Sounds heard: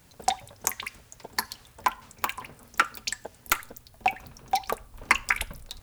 drip, liquid